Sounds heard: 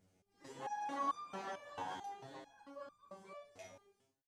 crowd, laughter, human group actions, human voice